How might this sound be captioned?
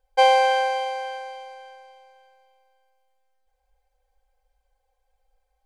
Simple Synth Jingle
A simple notification/jingle sound made with a synth plugin.
8-bit, arcade, chip, chippy, chiptune, jingle, retro, videogame